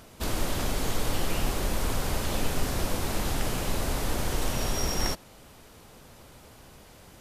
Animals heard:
Black-throated Green Warbler